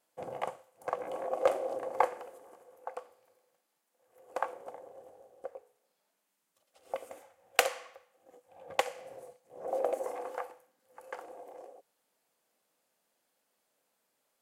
Skateboard: Skateboard rolling on tiles, rolling back and forth on floor, rolling fast and slow. Recorded with a Zoom H6 recorder using a stereo(X/Y) microphone. The sound was post-processed in order to enhance sound (subtle compression and EQ).
Skateboard-rolling, Skateboard, Rolling